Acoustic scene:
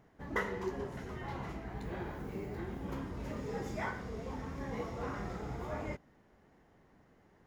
crowded indoor